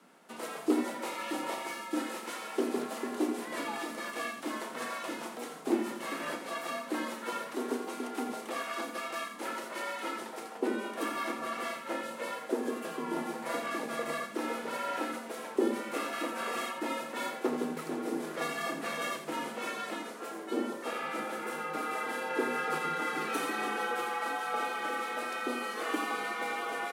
Ensamble de vientos y percusión tocando sobre la Av. Corrientes, marcha de la memoria, 40 aniversario del último golpe de Estado en la ARgentina. Nunca Más
Brass Ensemble playing at Av. Corrientes, Buenos Aires.
marcha, vientos, street, ensamble-metales, protest, metales, brass-ensemble